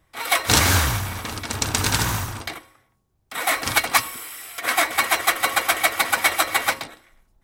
delphis SUZUKI GSX 1100E-1
Cold Start Suzuki GSX 1100e engine sounds while the engine was cold.
1100e, gsx, coldstart, suzuki